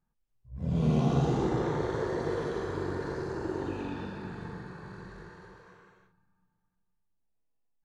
Evil creature from within, rate decrease released the beast! "Au de bigdown" tool's is name. Scourge the eardrums of who enters this cave!
Recorded with Zoom H2. Edited with Audacity.